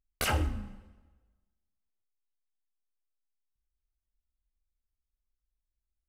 laser blast 1
A little fun in Vitalium + LMMS
alien, blast, damage, digital, fire, gun, impact, laser, phaser, ray-gun, sci-fi, scifi, sfx, shoot, shooting, shot, sound-design, space, space-war, weapon